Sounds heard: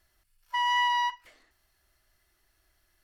wind instrument and woodwind instrument, musical instrument, music